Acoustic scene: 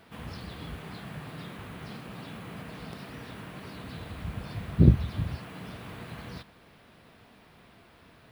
park